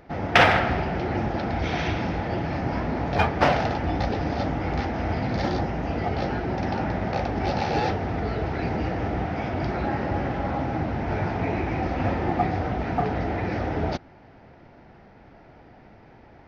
Spire Ambience Industrial
ambience of being inside a large industrial building in the far future
ambience, industrial, science-fiction, space, spaceship